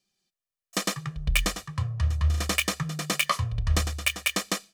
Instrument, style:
drum kit, soul